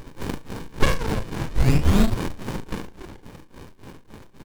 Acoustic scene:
elevator